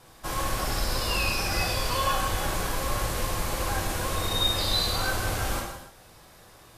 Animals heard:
Canada Goose, Hermit Thrush, Orange-crowned Warbler